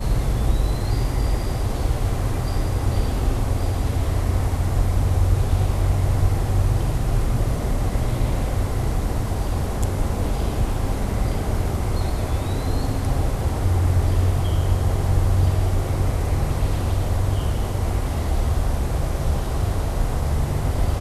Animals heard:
Eastern Wood-Pewee